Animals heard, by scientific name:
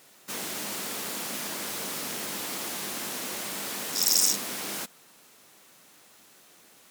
Chorthippus brunneus